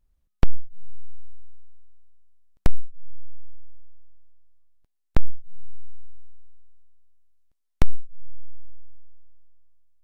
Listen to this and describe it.
My sound card makes this sound when you turn on phantom power.
button, click